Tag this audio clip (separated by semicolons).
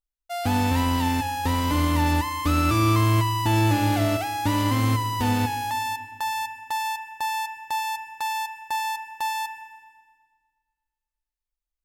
8-bit; alarm; beep; clock; electronic; morning; music; synth; synthesizer; wake